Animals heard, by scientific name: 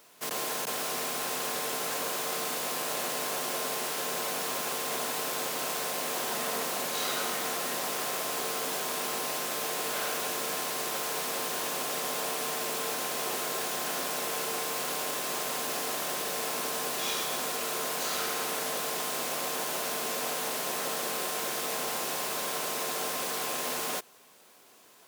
Chorthippus biguttulus